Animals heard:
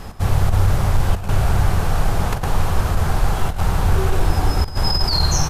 Black-throated Green Warbler